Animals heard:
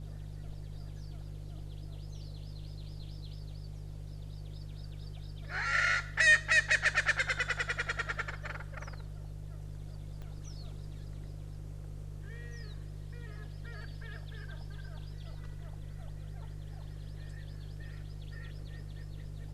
Erckel's Francolin, Hawaii Amakihi, Warbling White-eye